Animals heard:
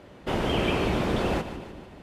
American Robin, Hermit Warbler